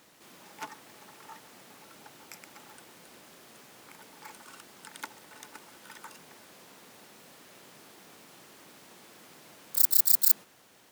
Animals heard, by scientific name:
Modestana ebneri